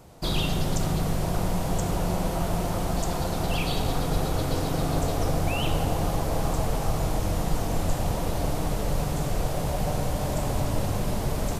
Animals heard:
Blackburnian Warbler, Great Crested Flycatcher, Red-eyed Vireo, Unknown Mammal